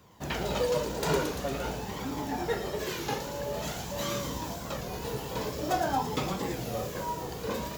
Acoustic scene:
restaurant